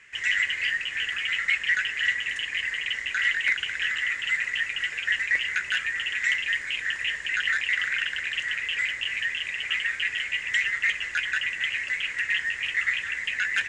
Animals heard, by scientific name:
Boana bischoffi, Sphaenorhynchus surdus